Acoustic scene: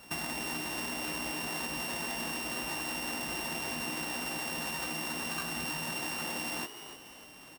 restroom